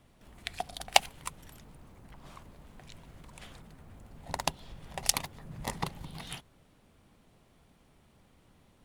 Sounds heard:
dog, domestic animals and pets, animal